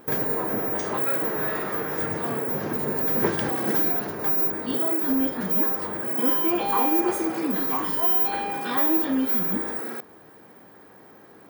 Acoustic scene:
bus